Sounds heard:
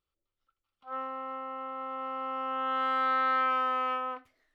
wind instrument and woodwind instrument, musical instrument, music